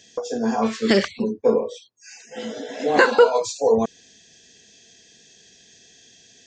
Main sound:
laughter